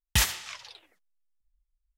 dubstep clap
dubstep, clap, drums, drum